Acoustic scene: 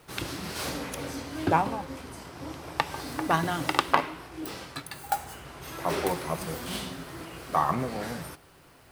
restaurant